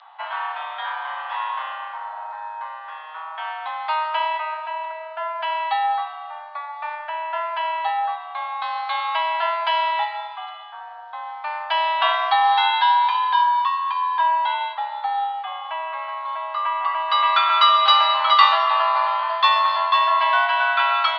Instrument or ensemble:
solo piano